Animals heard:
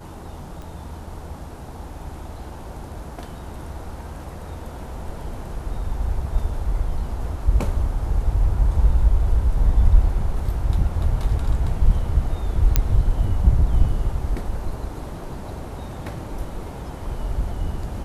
Blue Jay, Red-winged Blackbird